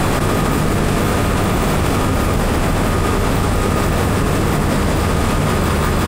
Underground Air Conditioner Unit
Zoom h6 recording of a particularly noisy subway air conditioning unit.
mechanical, fan